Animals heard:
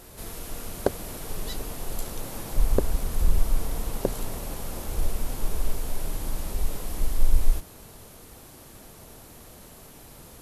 Hawaii Amakihi